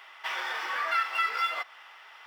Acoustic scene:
park